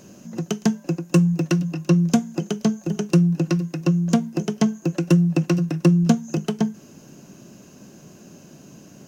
DARK CONES Guitar2
A collection of samples/loops intended for personal and commercial music production. All compositions where written and performed by Chris S. Bacon on Home Sick Recordings. Take things, shake things, make things.
samples, sounds, drums, guitar, free, acoustic-guitar, drum-beat, rock, Indie-folk, Folk, bass, loops, vocal-loops, piano, percussion, acapella, harmony, beat, loop, indie, voice, synth, original-music, melody, whistle, looping